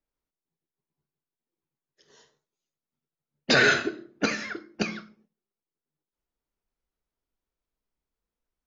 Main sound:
cough